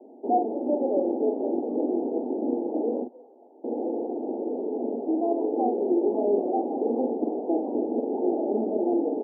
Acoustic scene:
residential area